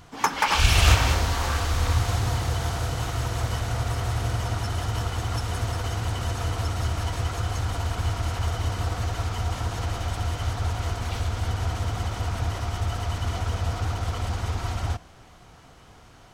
Vintage Cadillac Turn On Off Engine Split to mono and mix to taste
cadillac, car, engine, vintage